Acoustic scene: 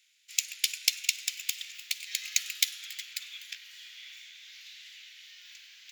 crowded indoor